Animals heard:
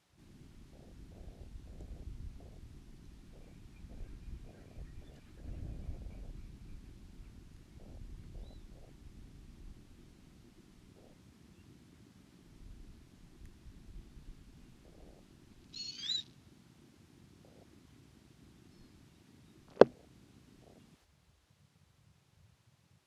Hawaii Amakihi